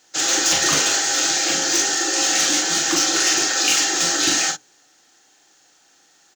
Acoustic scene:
restroom